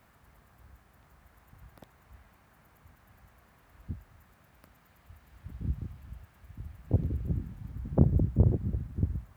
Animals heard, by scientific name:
Tettigettalna argentata